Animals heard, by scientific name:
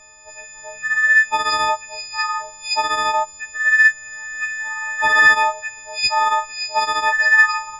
Dendropsophus minutus, Phyllomedusa sauvagii, Pithecopus azureus